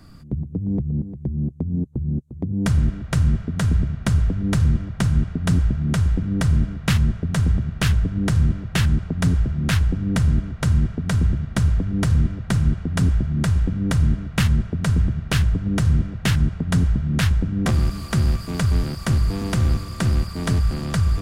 tea-tyme!
minimalist house track I made in renoise
house, dance, electronic, minimal, edm, sequel, trance, synth, rave, basic, loop, acid, bass, yowuddup, techno, atmosphere, electro, ambient, club, music